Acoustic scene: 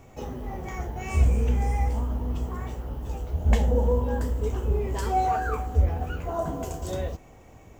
park